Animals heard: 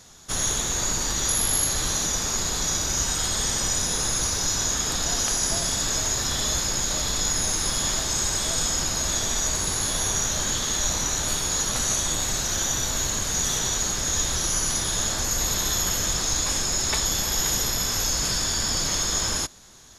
Tawny-bellied Screech-Owl